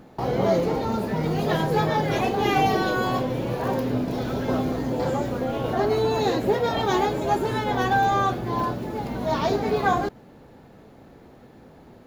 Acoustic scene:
crowded indoor